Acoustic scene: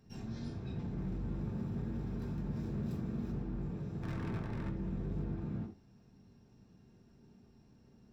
bus